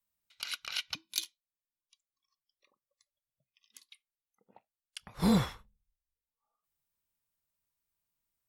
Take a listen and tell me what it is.
Swig From Flask With Breath
A swig from a metal flask with a drink and a breath from the "spirit"
gulp, flask, metal, drink, swig, unscrew